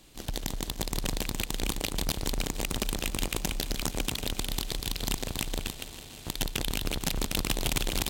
Some kind of popcorn or plastic balls sound, poping atmo.